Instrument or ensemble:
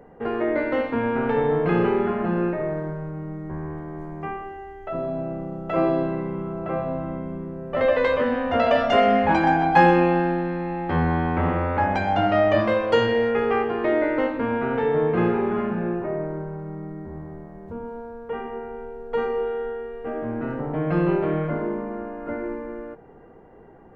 solo piano